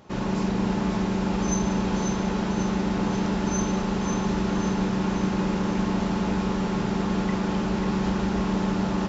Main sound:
pump